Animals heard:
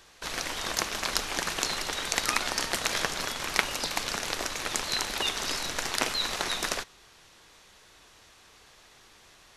Iiwi, Warbling White-eye